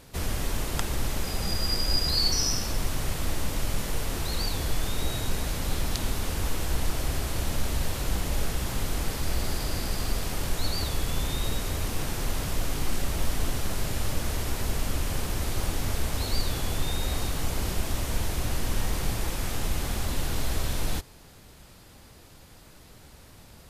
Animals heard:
Black-throated Green Warbler, Eastern Wood pewee, Pine Warbler